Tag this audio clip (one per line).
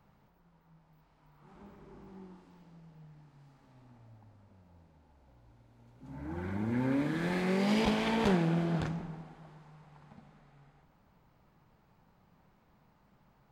accelerate
accelerating
acceleration
ambience
atmosphere
automotive
car
city
engine
fast
Ferrari
field-recording
France
Lamborghini
motor
Nanterre
Porsche
race
racer
racing
road
speed
sports-car
street
supercar
town